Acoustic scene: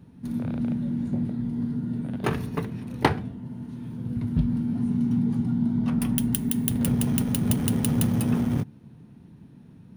kitchen